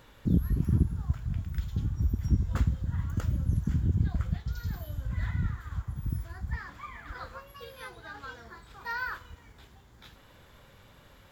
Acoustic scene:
park